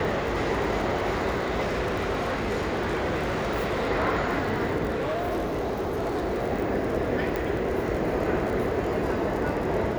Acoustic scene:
crowded indoor